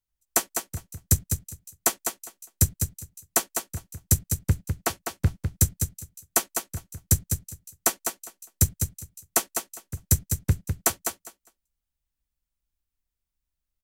SMG Loop Drum Kit 1 Mixed 80 BPM 0096
80-BPM, drumloop